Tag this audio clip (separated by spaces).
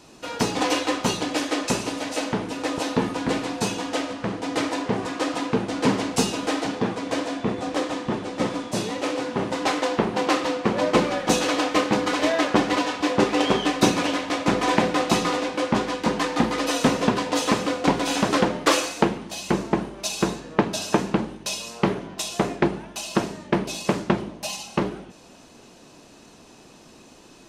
Field Recording Stadium